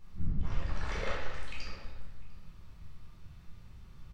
Splatter - body falling apart
Created from various sounds in audacity
Blood, Splatter